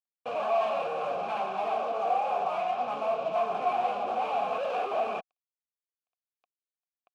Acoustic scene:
crowded indoor